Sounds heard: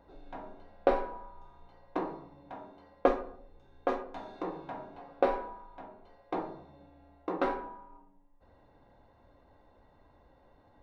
snare drum, drum, percussion, musical instrument, music